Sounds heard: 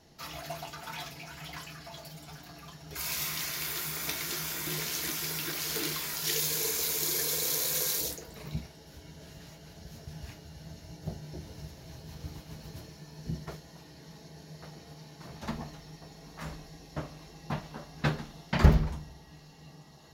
door open close, footsteps, running water, toilet flushing